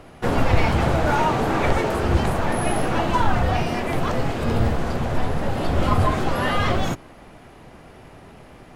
015 walking time square part 2
Walking around Time Square in New York City at around midnight Friday March 2nd (Technically Saturday the 3rd, but you know what I mean). It was a bit windy that night so unfortunately there is some wind noise.Recorded with Zoom H4 on-board mics and included wind muff.Part 1 of 2 (walking on 7th back towards where I started)
cityscape, crowd, field-recording, new-york-city, night, noise, people, times-square, traffic, walk